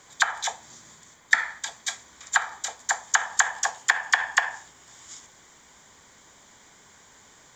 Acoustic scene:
kitchen